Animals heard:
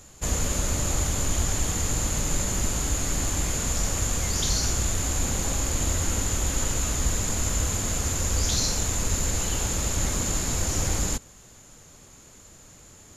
Cabanis's Wren